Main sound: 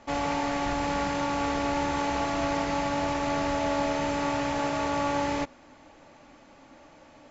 fan